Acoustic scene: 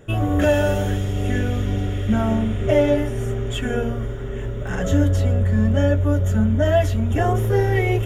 car